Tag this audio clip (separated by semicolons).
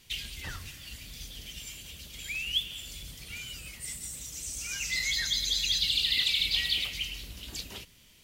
ambience; morning